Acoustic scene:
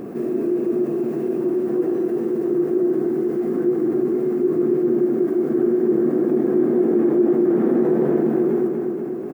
subway